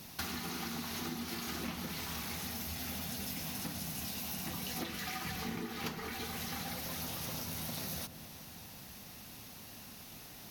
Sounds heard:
running water, toilet flushing